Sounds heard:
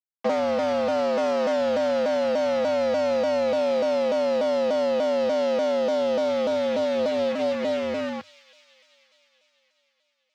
wind instrument and woodwind instrument, musical instrument, music